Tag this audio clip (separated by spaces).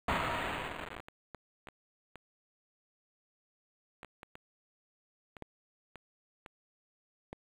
broken chain china crash cymbal drum one-shot sample trash